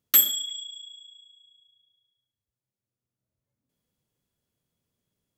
Microwave Ping
Chime noise extracted from a recording of a microwave running. Shorter decay due to noise fade-in after initial chime. Recorded with Voice Record Pro on Samsung Galaxy S8 smartphone and edited in Adobe Audition.
bell, ding, household, kitchen, microwave